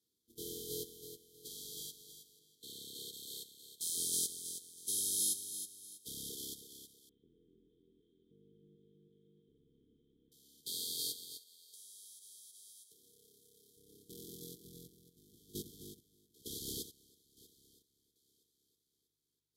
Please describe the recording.
Dark Synth analog electronic tweaking distortion motion sequence